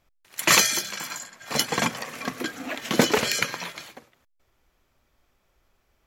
bouchnutí se židlí 2
bouchnutí se židlí
wood, slam, chair, wooden